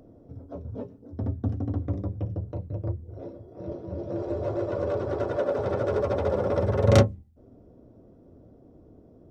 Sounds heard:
tap